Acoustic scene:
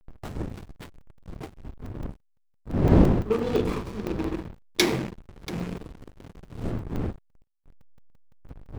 elevator